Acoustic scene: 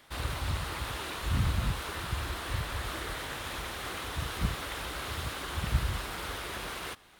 park